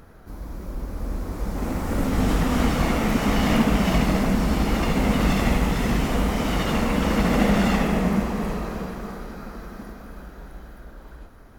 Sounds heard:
subway and metro and underground, rail transport, vehicle